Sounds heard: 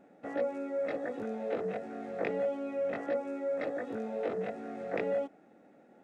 guitar, plucked string instrument, musical instrument, music